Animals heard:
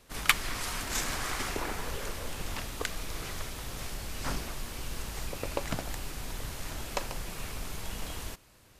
American Robin